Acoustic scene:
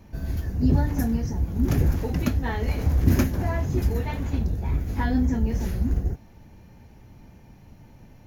bus